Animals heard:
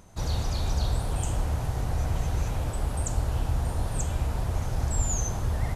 Ovenbird, Tufted Titmouse